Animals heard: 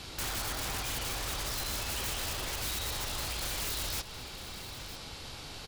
Gray Catbird, Ovenbird